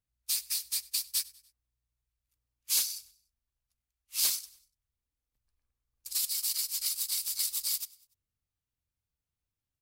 A handful of different sounds from a small cabasa.
rhythm, percussion, musical-instrument, cabasa